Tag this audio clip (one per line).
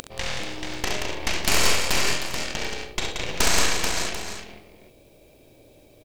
ambient
bpm-140
electro
electronika
elektro
loop
modern
music
new
synth
techno